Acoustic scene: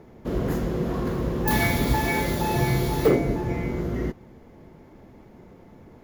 subway